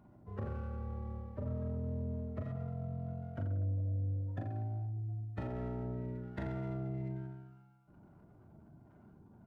C1 Major Scale Piano
C 1 Major Scale on Piano @ 60 BPM
major, piano, 60-bpm, scale, c